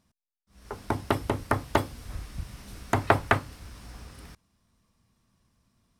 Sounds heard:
knock, door, domestic sounds and home sounds